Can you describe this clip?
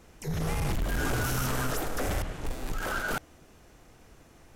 A burst of computer noise and explosion sounds that tapers off with whistling screech.
broken, glitch, computer-glitch, noise, sfx, computer, sound-effects, explosion, sound-design, broken-computer